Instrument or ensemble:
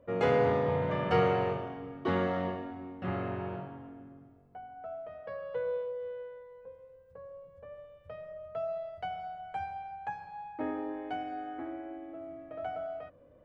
solo piano